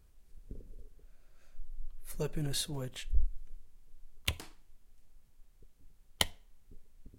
flipping a switch in my room. Recorded with a condenser Mic.